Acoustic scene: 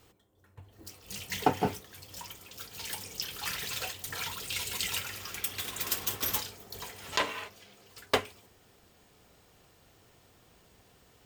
kitchen